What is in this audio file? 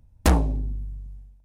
pwdrum biggerdruminsidebrown
Mono samples of a small children's drum set recorded with 3 different "sticks". One is plastic with a blue rubber tip that came with a drum machine. One is a heavy green plastic stick from a previous toy drum. The third stick used is a thinner brown plastic one.
Drum consists of a bass drum (recorded using the kick pedal and the other 3 sticks), 2 different sized "tom" drums, and a cheesy cymbal that uses rattling rivets for an interesting effect.
Recorded with Olympus digital unit, inside and outside of each drum with various but minimal EQ and volume processing to make them usable. File names indicate the drum and stick used in each sample.